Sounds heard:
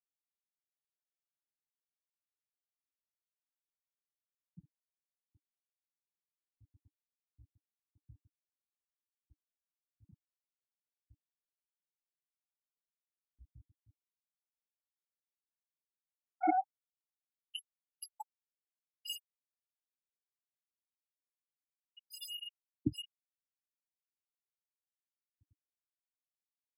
cutlery dishes, keyboard typing